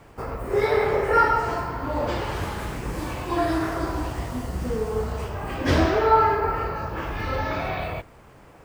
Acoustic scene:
crowded indoor